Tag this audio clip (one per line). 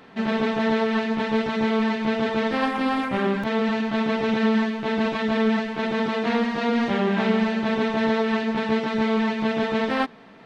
battle
epic
military
music
rising
song
tension